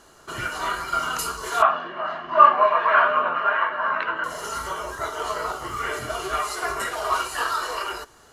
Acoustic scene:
crowded indoor